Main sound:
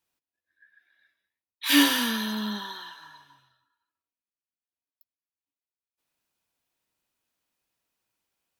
sigh